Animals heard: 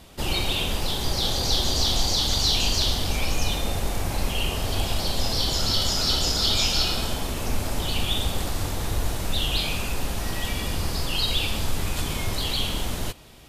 Chestnut-sided Warbler, Ovenbird, Red-eyed Vireo, Wood Thrush